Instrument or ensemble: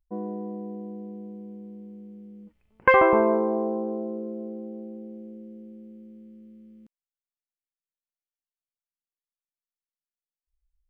electric guitar